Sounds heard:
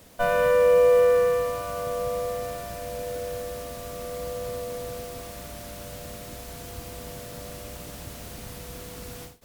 piano, keyboard (musical), musical instrument, music